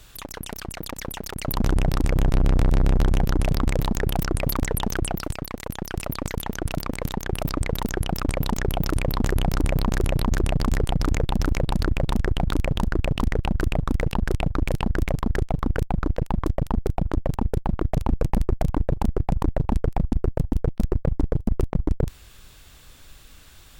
gh850pxjbsvfur47
sounds created with modular synthesizer
synthesis, biiip, modular